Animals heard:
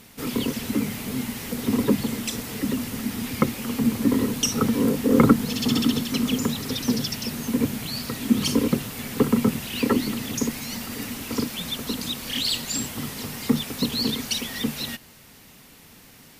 Mariqua Sunbird, Scarlet-chested Sunbird